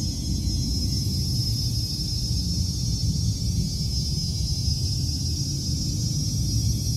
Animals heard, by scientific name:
Thopha saccata